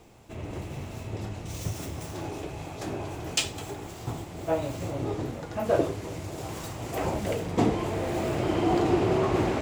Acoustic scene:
subway station